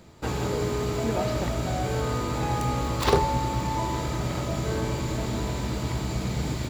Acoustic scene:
cafe